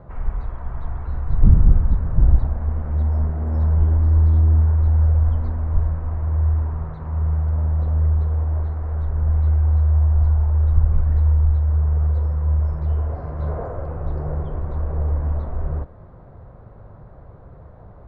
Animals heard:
Song Sparrow